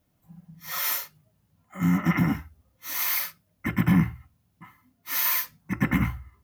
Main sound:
sniff